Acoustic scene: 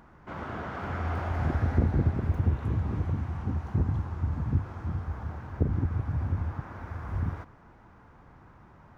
street